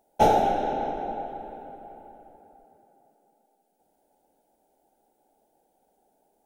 forehand close
Synthetic tennis ball hit, forehand, performed by the player.